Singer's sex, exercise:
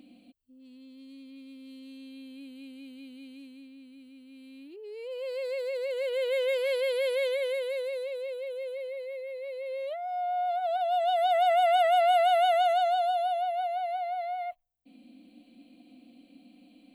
female, long tones